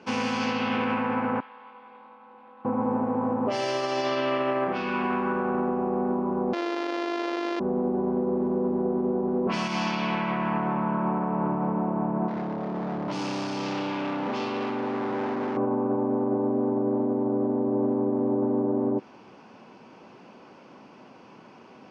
synth organ2
organ synth line-
synth, organ, techno, house, pad, electro